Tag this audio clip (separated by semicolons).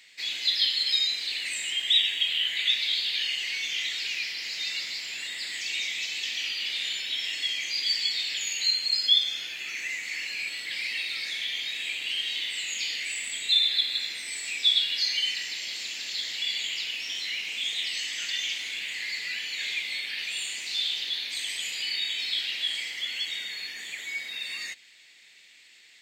am; Morgen; twittering; Wald; Zwitschern; wood; nature; dawn; birds; morning; woods; Natur; bird; gel; Sonnenaufgang; V; forest